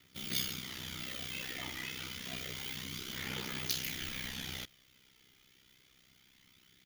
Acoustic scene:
cafe